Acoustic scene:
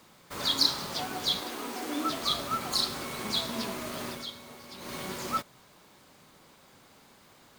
park